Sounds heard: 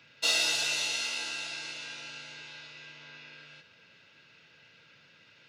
crash cymbal, cymbal, percussion, musical instrument, music